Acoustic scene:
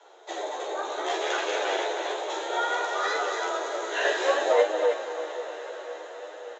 residential area